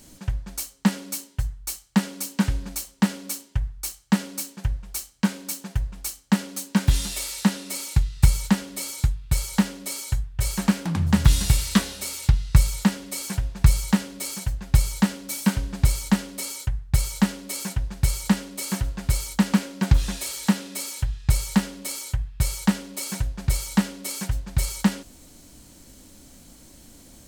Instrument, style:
drum kit, jazz